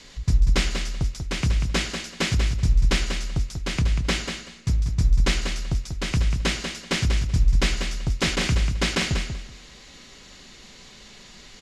Contact Boom 102
acid, beat, boom, dance, drum, hard, kit, skool, trip